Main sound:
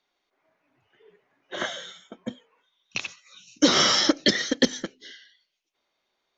cough